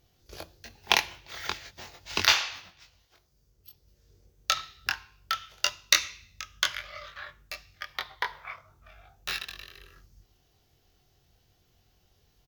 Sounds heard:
cutlery dishes